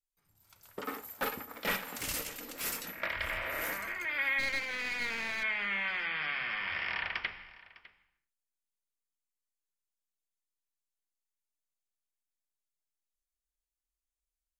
Director of "Rodky Horror Show" wanted a spooky sound effect when Riff Raff opens door.
door, creaky, spooky, chains